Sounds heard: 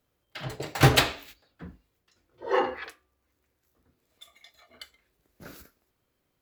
cutlery dishes, footsteps, microwave